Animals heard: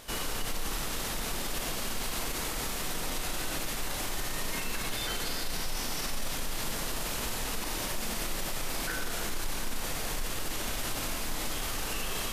Hermit Thrush, Northern Parula, Scarlet Tanager